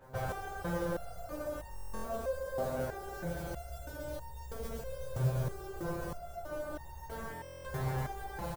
Eerie ambience
This started life as an acoustic guitar riff followed by some slide guitar and bass. The speed and pitch have been changed a couple of times, and the tempo has been messed with too - but none of these in an organised way. I then stretched the whole piece using the Paulstretch effect in Audacity (2.3.3) and selected this section of a much longer piece. A little bit of reverb has been added but not much.
It has quite an effective eerie atmosphere, with the slides adding a nice ghost-like effect. It has a more metallic sheen than I intended and sounds like something more from a videogame than something cinematic.
It would be interesting to see what you can make of it.
Ambience, Ambient, Atmosphere, Creepy, Eerie, Fantasy, Horror, Scary, Sound-Design, Soundscape, Spooky